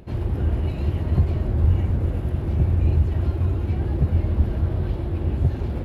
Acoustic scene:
car